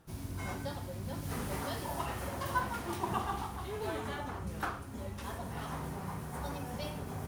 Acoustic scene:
restaurant